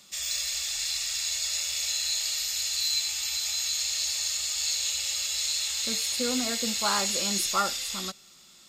Angle Grinder on metal bar